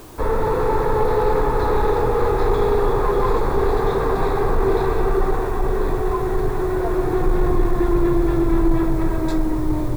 Another recording of EVA, a russian type of subway train on Budapest Metro Line 2. Recorded by my MP3 player.
subway, train, underground, railway, transport, rail